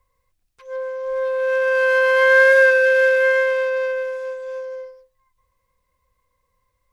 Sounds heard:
wind instrument and woodwind instrument, musical instrument, music